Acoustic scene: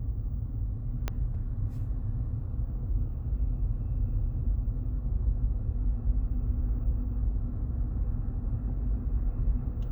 car